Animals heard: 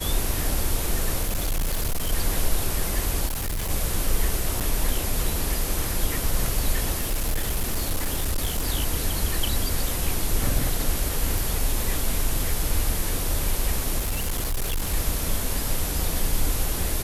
Eurasian Skylark, Hawaii Amakihi